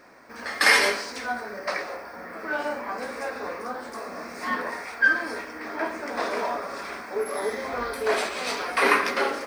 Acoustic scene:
cafe